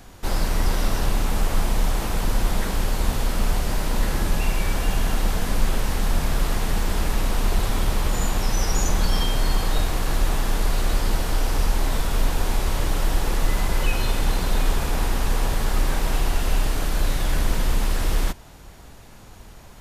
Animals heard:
Brown Creeper, Hermit Thrush, Northern Parula